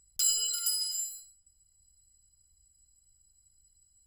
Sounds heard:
chink and clink, glass